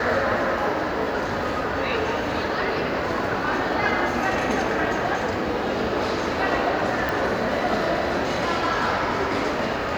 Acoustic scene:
crowded indoor